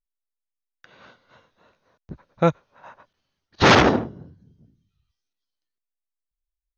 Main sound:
sneeze